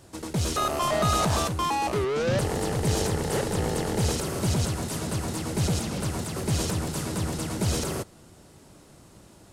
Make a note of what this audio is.
001 Fuck the floor(Glitched CD) it
A sequence of percussive cd skipping noises made in to a techno glitchcore rhythm. this is a hard rhythm not micro-beats. there is a splash of synth in there and possibly a key change.
experimental, full, glitch, hard, sequence, skipping-cd, techno, weird